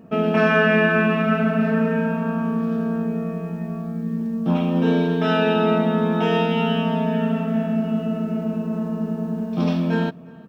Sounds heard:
guitar, plucked string instrument, musical instrument, music